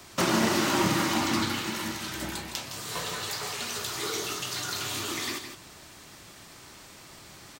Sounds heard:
running water, toilet flushing